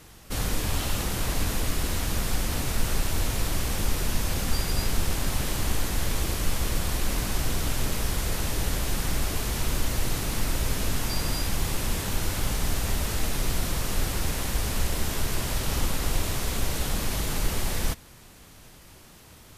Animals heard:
Black-throated Green Warbler